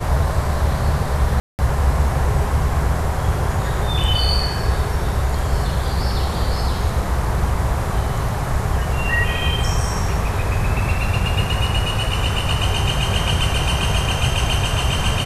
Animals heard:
Common Yellowthroat, Northern Flicker, Wood Thrush